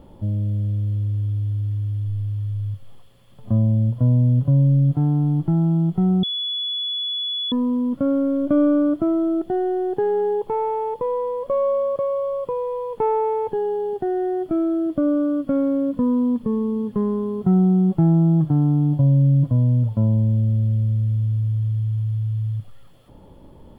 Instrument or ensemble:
electric guitar